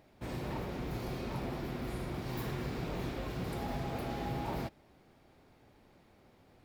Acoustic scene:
subway station